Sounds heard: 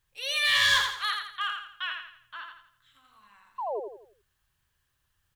laughter, human voice